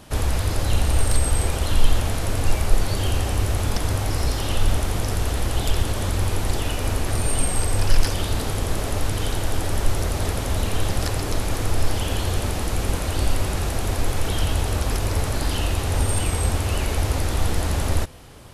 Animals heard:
American Robin